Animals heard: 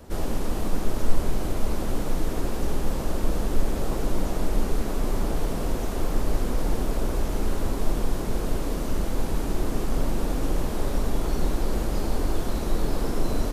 Winter Wren